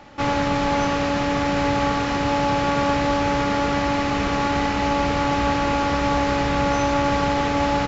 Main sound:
fan